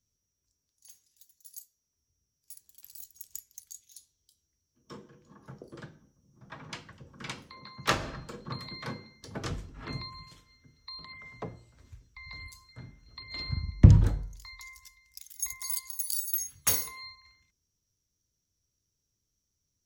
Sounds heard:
door open close, keychain, phone ringing